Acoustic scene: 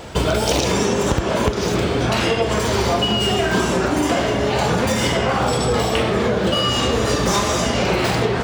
restaurant